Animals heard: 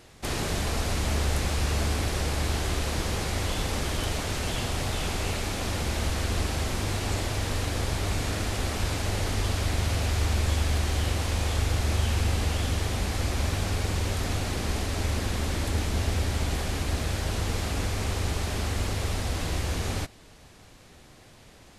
Scarlet Tanager